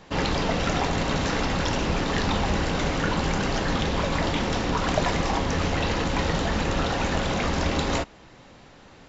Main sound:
pump